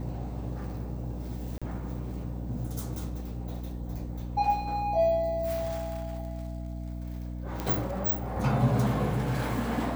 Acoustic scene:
elevator